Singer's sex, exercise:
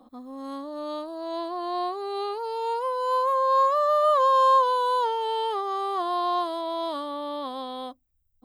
female, scales